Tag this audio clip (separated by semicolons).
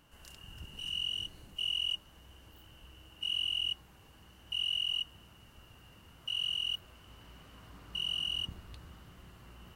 country; cricket; field-recording; italy; night; senigallia; summer; summer-night